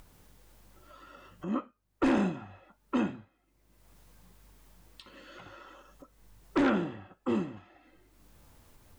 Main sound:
throat clearing